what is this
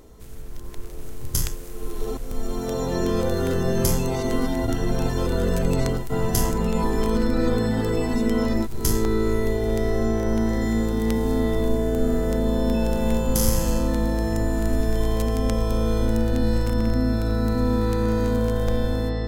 first concrete piece of music
experimental & digital piece of music